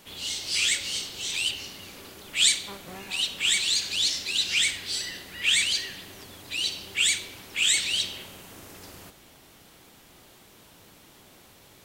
20060524.azure-winged.magpies.distant
noise made by a group of azure-winged magpies, as heard at 30 m / canto de un grupo de rabilargos a unos 30 m
birds, donana, field-recording, magpie, nature, spring